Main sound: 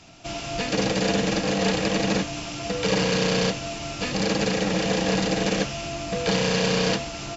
slide rail